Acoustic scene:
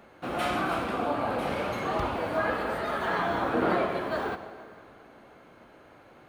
crowded indoor